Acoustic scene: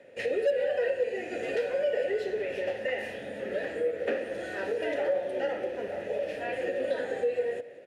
restaurant